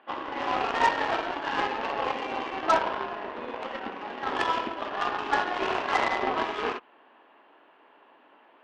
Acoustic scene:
cafe